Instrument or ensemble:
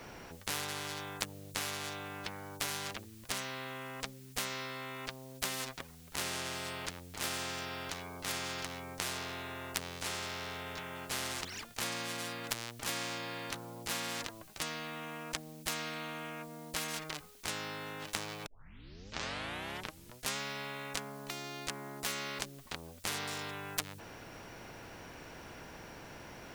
acoustic guitar